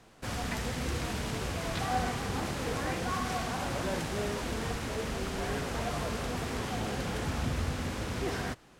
Square, Piazza, Plaza with few people - Stereo Ambience
A wide square in front of a church with only a few people, almost no traffic noise, summer in the city
ambiance, ambience, ambient, atmo, atmos, atmosphere, background, background-sound, field-recording, stereo